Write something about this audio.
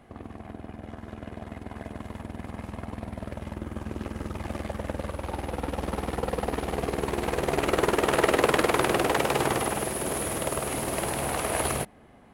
EuroCopter AS350B3 landing
helicopter, landing